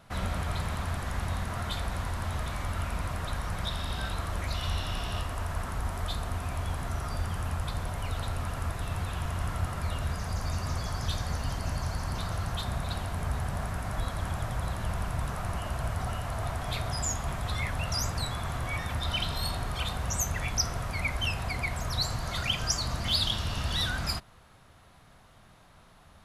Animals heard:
Gray Catbird, Red-winged Blackbird, Song Sparrow, Swamp Sparrow